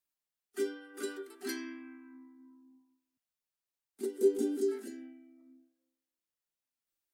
Ukulele short theme
Short ukulele theme. After editing, it's a nice sound for the game :)
effect, game, jingle, joy, music, theme, ukulele